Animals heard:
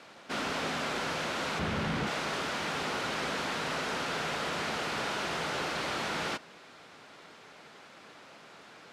Black-throated Green Warbler